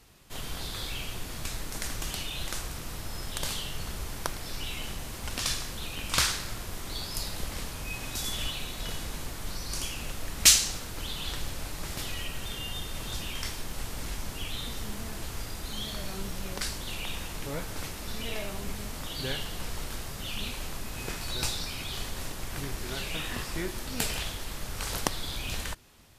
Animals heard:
Hermit Thrush, Red-eyed Vireo